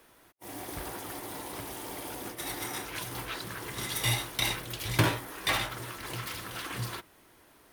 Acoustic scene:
kitchen